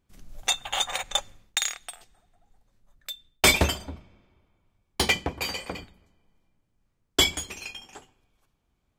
Throwing away glass jars into a container for glass trash.
Recorded with Zoom H2. Edited with Audacity.
trash, junk, throwing-away, glass, recycling